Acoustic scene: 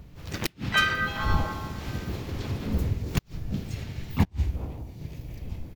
elevator